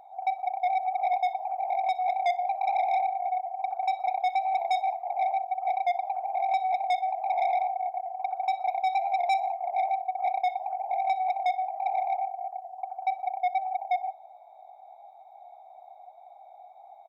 getting hazey while drinking wine
sounddesign, electric, sound-effect, experimental, sound, sfx, sci-fi, future, electronic, freaky, horror, abstract, fx, design, soundscape, weird, sound-design, effect, confused, dizzy, strange